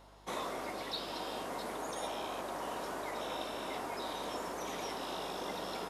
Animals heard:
Red-winged Blackbird